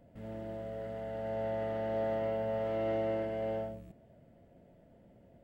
Recorded on a Peavy practice amp plugged into my PC. Used a violin bow across the strings on my Squire Strat. This is an A note played on the 6th string.
experimental, real